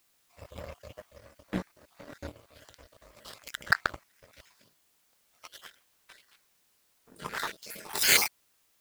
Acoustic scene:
restroom